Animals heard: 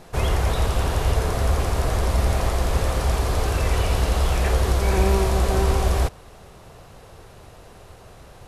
American Robin